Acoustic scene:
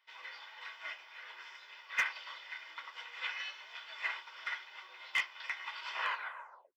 park